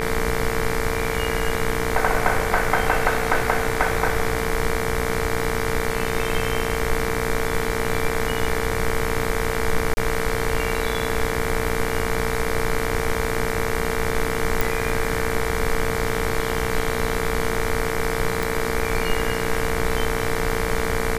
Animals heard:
Wood Thrush, Yellow-bellied Sapsucker